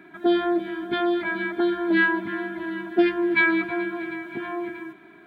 Space synth with guitar. Dreamlike. Waking up but now in space.
effect, electronic, future, fx, noise, sci-fi, sound, sound-effect, space, synth, wave